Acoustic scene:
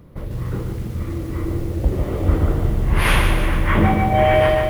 elevator